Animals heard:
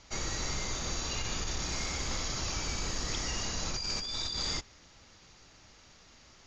Hauxwell's Thrush, Piratic Flycatcher, unidentified bird